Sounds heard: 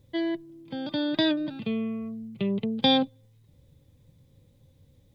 electric guitar, guitar, plucked string instrument, musical instrument, music